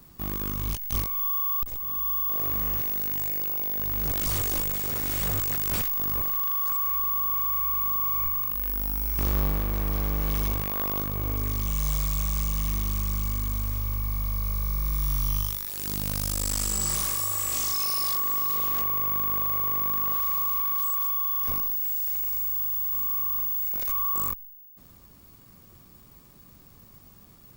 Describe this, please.
EM scan of a G4 powerbook. modulating noises and overtones. With sub audio to high frequency soundlayers. the sound changes drasticlly as the coil is being moved over the surface of the machine.
equipment: EM scanner, coil, Zoom H4
recorded in Dortmund at the workshop "demons in the aether" about using electromagnetic phenomena in art. 9. - 11. may 2008
em, noise, computer, powerbook